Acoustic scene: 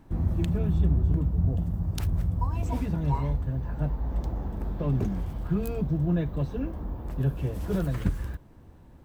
car